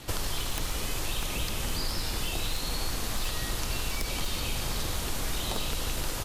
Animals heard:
Eastern Wood pewee, Hermit Thrush, Red-eyed Vireo